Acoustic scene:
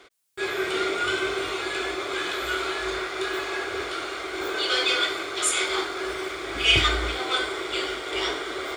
subway